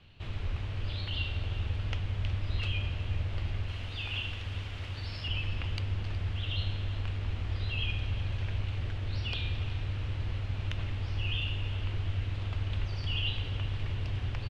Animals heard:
Red-eyed Vireo